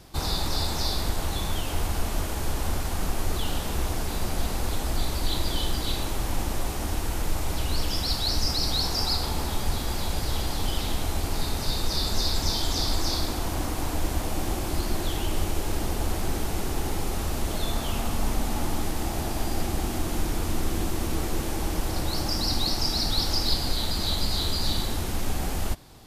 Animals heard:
Common Yellowthroat, Ovenbird, Red-eyed Vireo